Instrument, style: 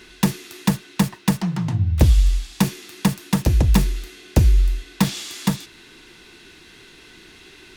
drum kit, rock